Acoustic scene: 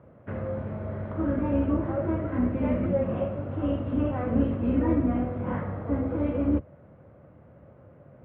subway station